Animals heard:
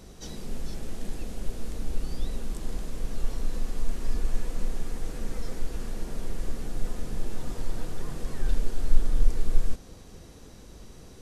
Hawaii Amakihi